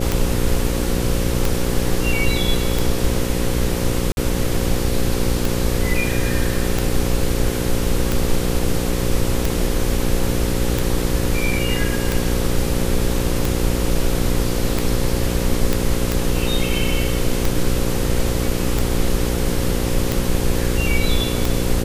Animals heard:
Wood Thrush